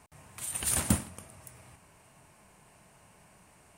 open the umbrella
The sound of opening the umbrella.
Recording by MIUI HM 1W.